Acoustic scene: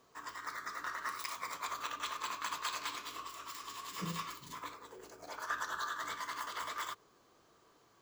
restroom